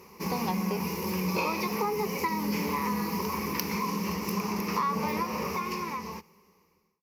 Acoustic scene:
cafe